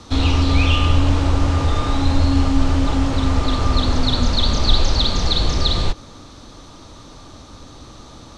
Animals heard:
Eastern Wood pewee, Ovenbird, Scarlet Tanager